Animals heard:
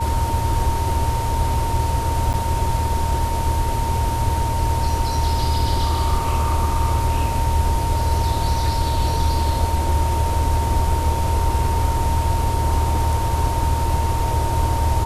Common Yellowthroat, Northern Waterthrush